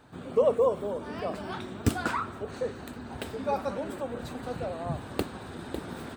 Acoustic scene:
park